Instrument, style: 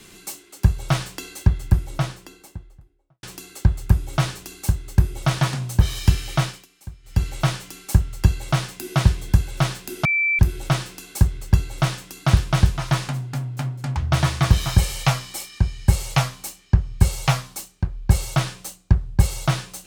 drum kit, jazz